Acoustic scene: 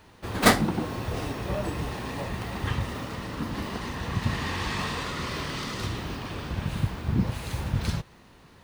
residential area